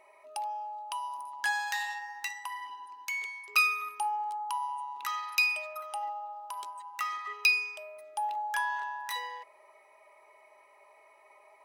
small MusicBox Swan Lake (Tchaikovsky)